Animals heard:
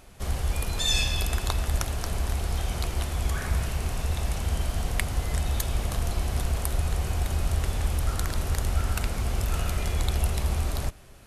American Crow, Blue Jay, Red-bellied Woodpecker